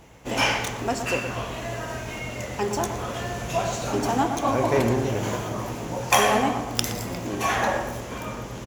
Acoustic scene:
restaurant